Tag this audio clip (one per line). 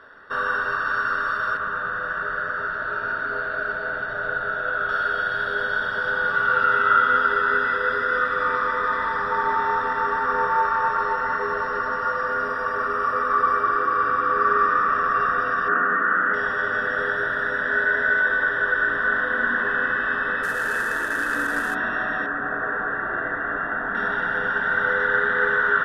ambient
multisample
horror
freaky
soundscape
drone
pad
evolving
artificial